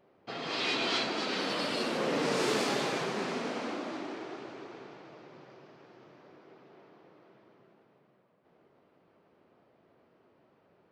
Plane Landing 14 MONO
Recorded at Birmingham Airport on a very windy day.